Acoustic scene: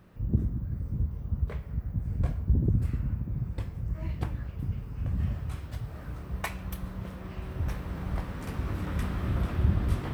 residential area